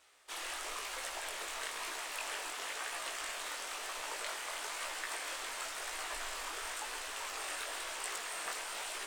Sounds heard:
stream, water